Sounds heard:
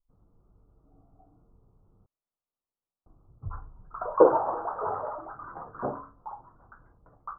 bathtub (filling or washing), domestic sounds and home sounds